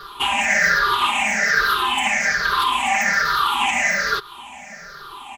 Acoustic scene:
crowded indoor